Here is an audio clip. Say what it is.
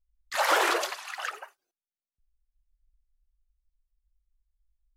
Recording of swimming.
Since the Sony IC Recorder only records in mono, I layered 3 separate splashes sounds(1 left, 1 right, 1 center) to achieve a fake stereo sound. Processed in FL Studio's Edision.